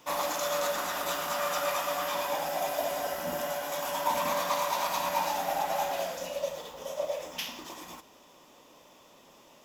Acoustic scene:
restroom